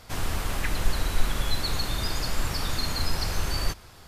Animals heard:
Winter Wren